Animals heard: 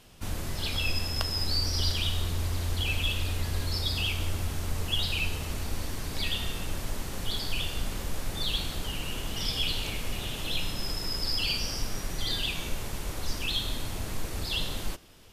Black-throated Green Warbler, Ovenbird, Red-eyed Vireo, Scarlet Tanager, Wood Thrush